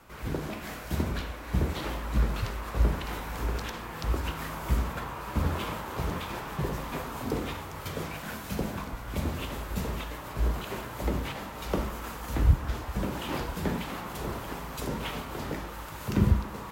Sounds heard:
footsteps